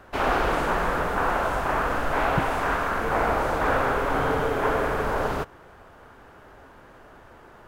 03.11.11: about 14.20. ambience of the one of corridors in the Cultural Center Castle in Poznan. echoizing sound of steps.